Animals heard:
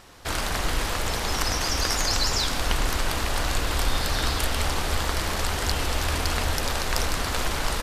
Chestnut-sided Warbler, Mourning Warbler